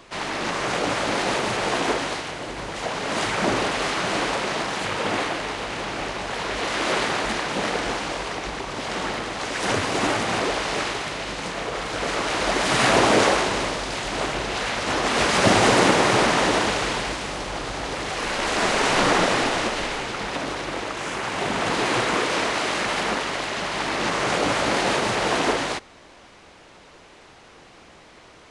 Seawash (calm)
Calm sounds of the sea.
calm, nature, ocean, ocean-sounds, sea, sea-sounds, wash, water, waves